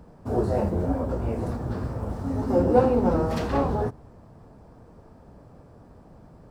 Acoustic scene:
crowded indoor